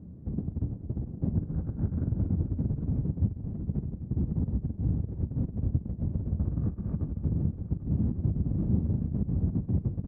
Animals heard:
Downy Woodpecker